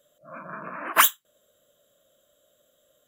Synthetic Noise - 2
Made using a ridged piece of plastic.
animal, digital, effect, electric, electronic, industrial, machine, metal, robot, sci-fi, strange, synth, synthetic, zip